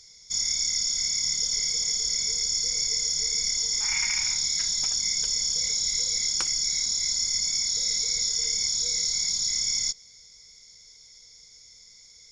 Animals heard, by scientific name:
Boana albopunctata